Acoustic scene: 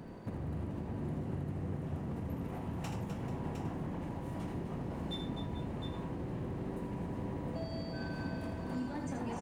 bus